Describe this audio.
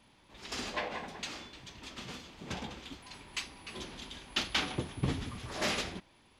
Keilailu, osuma, keilakoneisto / Bowling, strike, hit, bowling machine lifting bowling pins, a close sound
Keilapallo osuu keilapatteriin, keilakone nostaa keilat. Lähiääni.
Paikka/Place: Suomi / Finland / Helsinki
Aika/Date: 20.07.1971
Bowl, Bowling, Bowling-alley, Bowling-machine, Bowling-pins, Field-Recording, Finland, Finnish-Broadcasting-Company, Hit, Keilahalli, Keilailu, Keilakone, Keilapallo, Keilat, Osuma, Soundfx, Sport, Sports, Strike, Suomi, Tehosteet, Urheilu, Yle, Yleisradio